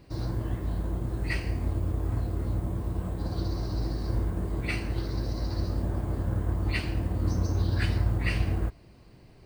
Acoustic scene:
park